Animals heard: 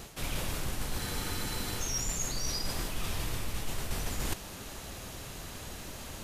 Black-capped Chickadee, Blackburnian Warbler, Blue-headed Vireo, Brown Creeper, Red-eyed Vireo